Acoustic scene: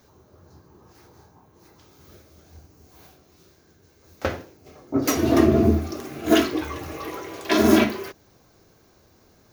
restroom